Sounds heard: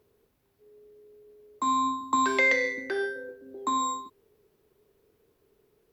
phone ringing